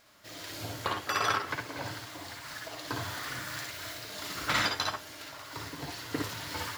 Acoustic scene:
kitchen